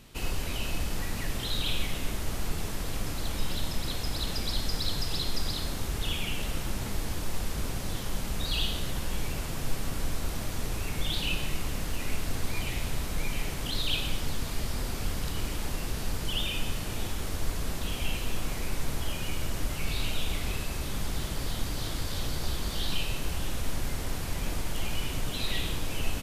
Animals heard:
American Robin, Ovenbird, Red-eyed Vireo